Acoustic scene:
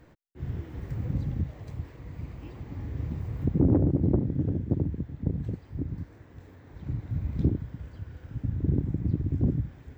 residential area